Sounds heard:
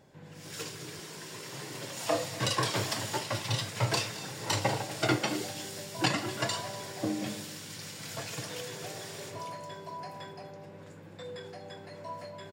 cutlery dishes, microwave, phone ringing, running water